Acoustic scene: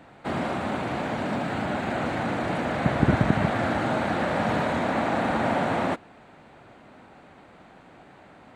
street